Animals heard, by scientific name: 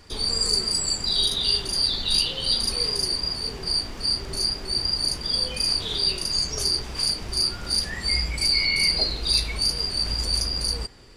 Gryllus campestris